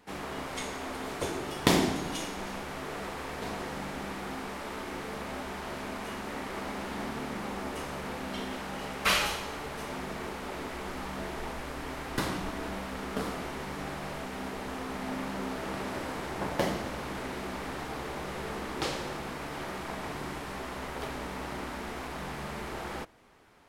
PAISAGEM SONORA 03-ACADEMIA LUTA
Paisagem sonora de academia captada com microfones internos do gravador Zoom H1; pertencente à categoria de Sons de Sociedade, de acordo com a metodologia de Murray Schafer, dentro do tema de sons de combate ou luta.
Gravado para a disciplina de Captação e Edição de Áudio do curso Rádio, TV e Internet, Universidade Anhembi Morumbi. São Paulo-SP. Brasil.